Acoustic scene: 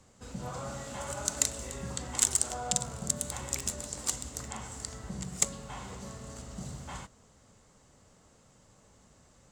restaurant